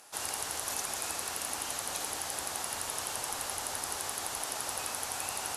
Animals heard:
Tufted Titmouse